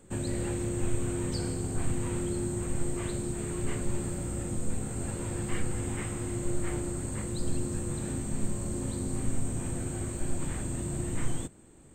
Afternoon ambience at the lagoon at the Hacienda Concepcion near Puerto Maldonado, Peru. Birds are close, and motorboats travel down the nearby Madre De Dios River, near the Tambopata River.
Amazon, Jungle, Rain Forest, Madre De Dios, Tambopata, River, bird, motorboat, insect, lagoon
recorded on 21 June 2014 with a Zoom H4. Very little processing (only gain adjustment).